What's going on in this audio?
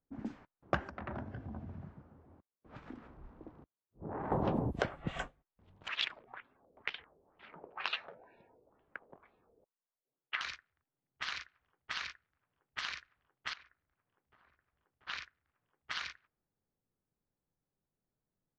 About a minute of random folly I recorded for animation some projects.